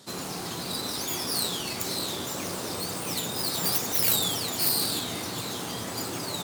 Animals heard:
Rufous-collared Sparrow